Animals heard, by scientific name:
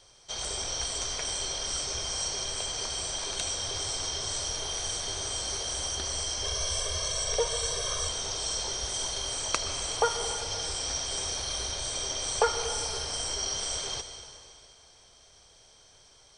Boana faber